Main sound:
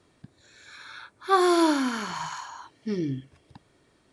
sigh